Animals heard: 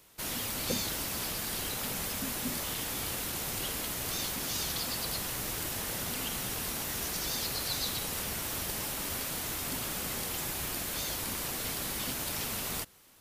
Eastern Violet-backed Sunbird